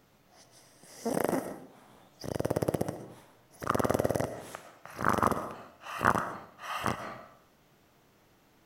ronquido tobby
sleep home dog pug
pug, dog, tobby